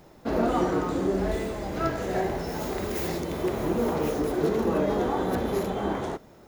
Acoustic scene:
crowded indoor